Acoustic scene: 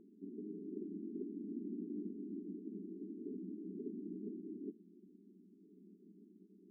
car